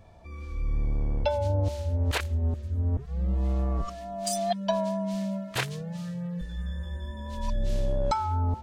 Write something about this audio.
experimental electronic beat
A 70bpm beat/loop sequenced using Renoise 3.0. Samples were either created from scratch or modified after being recorded in my basement using the sampler built into Renoise. Sounds good in reverse too.